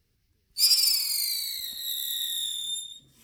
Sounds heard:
fireworks, explosion